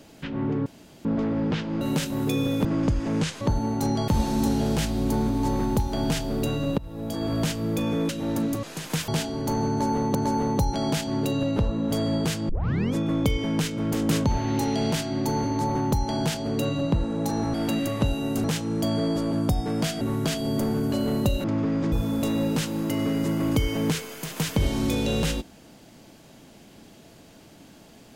Good Vibe Background Music
Some vibey music for you to use.
lo-fi, music, vibes, percs, hiphop, hip-hop, percussion-loop, free, loops, beat, garbage, loop, rubbish, song, cc, beats, quantized, lofi, groovy